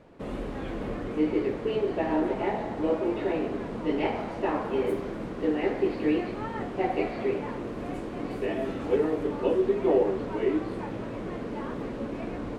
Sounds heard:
subway and metro and underground, rail transport, vehicle